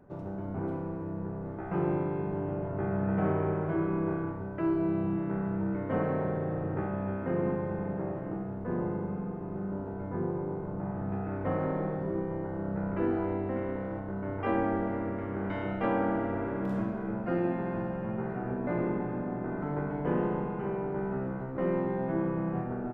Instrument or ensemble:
solo piano